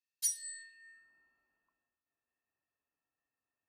struck tablespoon 1
struck the back side of a metal tablespoon with another spoon, and let it ring.